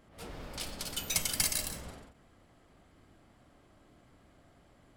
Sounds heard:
coin (dropping), domestic sounds and home sounds